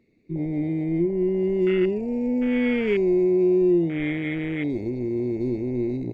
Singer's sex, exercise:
male, arpeggios